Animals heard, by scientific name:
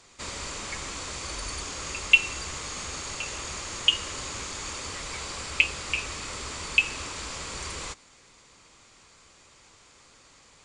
Sphaenorhynchus surdus